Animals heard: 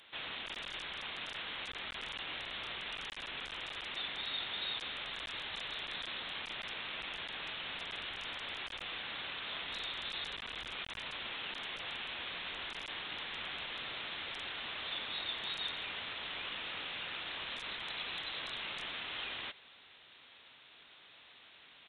Mountain Chickadee, Yellow-rumped Warbler